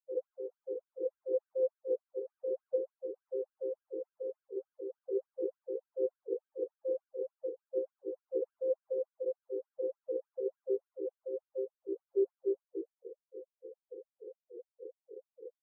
A synth sound with lots of distortion and wha.